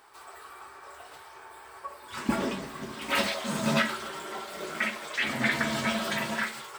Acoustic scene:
restroom